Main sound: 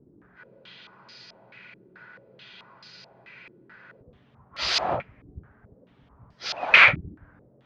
sniff